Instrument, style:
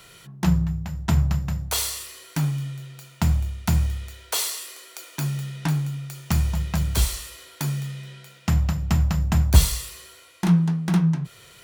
drum kit, rock